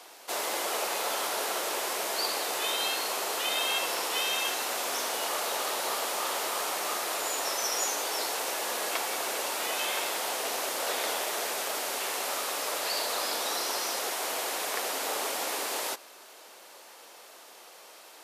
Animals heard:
American Crow, Brown Creeper, Eastern Wood pewee, Northern Parula, Red-breasted Nuthatch